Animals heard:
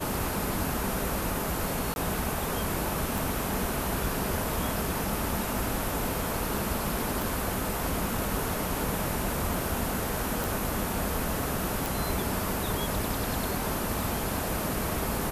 White-crowned Sparrow, unidentified bird